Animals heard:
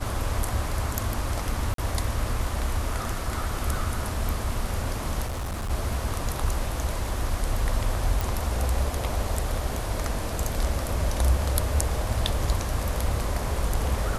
American Crow